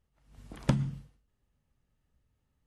Closing a 64 years old book, hard covered and filled with a very thin kind of paper.
household, percussive, loop, noise, book, paper, lofi